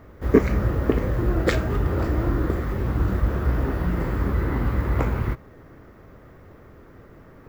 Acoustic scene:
residential area